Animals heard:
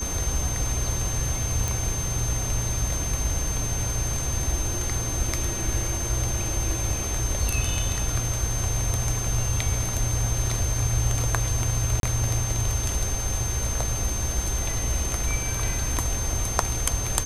Wood Thrush